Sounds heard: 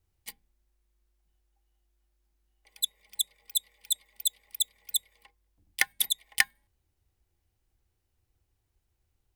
mechanisms